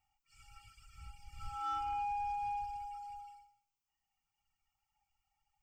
glass - blowing over glass bottle 05
Blowing over the opening of a glass bottle.